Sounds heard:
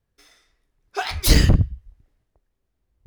sneeze, respiratory sounds